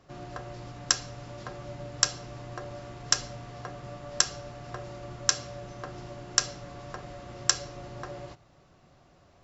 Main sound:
valve